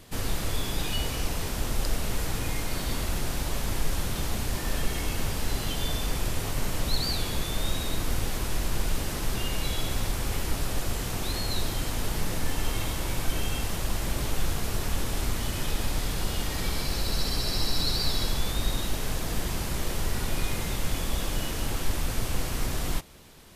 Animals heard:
Eastern Wood pewee, Pine Warbler, Wood Thrush